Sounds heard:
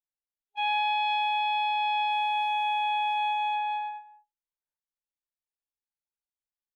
wind instrument and woodwind instrument, musical instrument, music